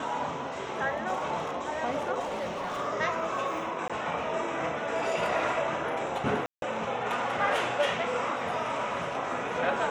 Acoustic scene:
cafe